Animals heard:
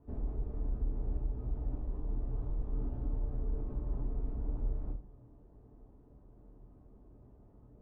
Mourning Warbler